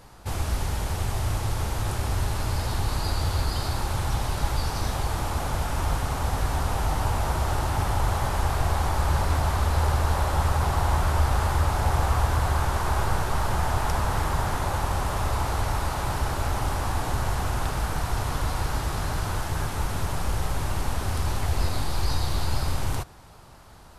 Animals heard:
Common Yellowthroat